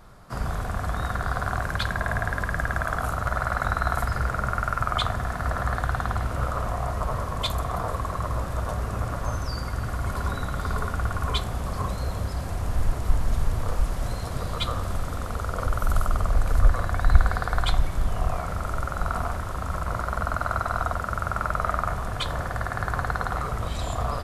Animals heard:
Common Grackle, Eastern Phoebe, Red-winged Blackbird, unidentified bird